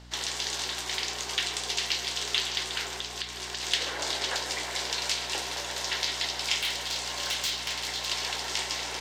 Shower sound recording
bath, drip, drizzle, deluge, bathroom, downpour, water-falling, running, faucet, shower-sound, shower, water